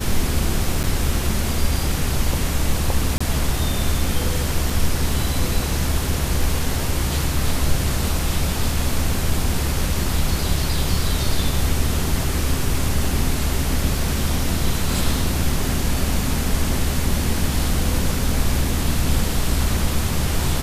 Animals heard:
Black-capped Chickadee, Black-throated Green Warbler, Ovenbird